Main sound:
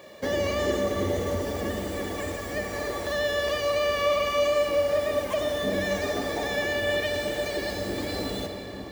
mosquito